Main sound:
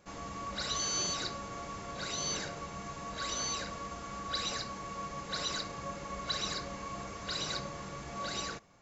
slide rail